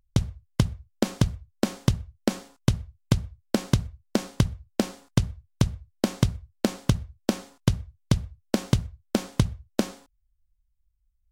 A drum pattern in 5/5 time. Decided to make an entire pack up. Any more patterns I do after these will go into a separate drum patterns pack.
pattern, full, 4, 5-4, kit, 5, drum